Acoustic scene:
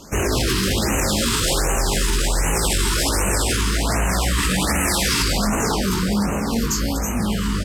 street